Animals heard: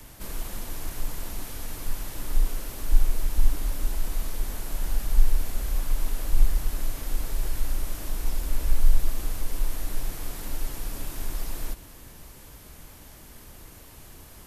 American Pipit